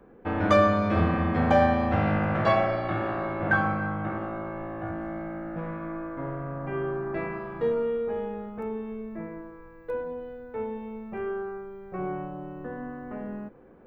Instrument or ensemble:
solo piano